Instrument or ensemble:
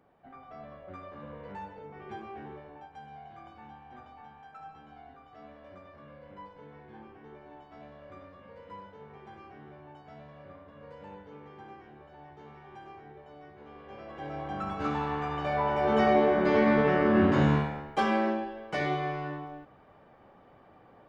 solo piano